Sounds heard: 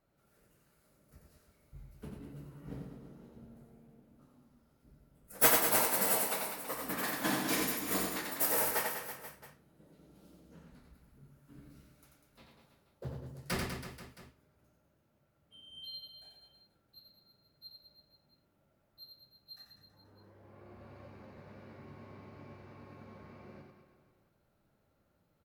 cutlery dishes, footsteps, microwave, wardrobe drawer open close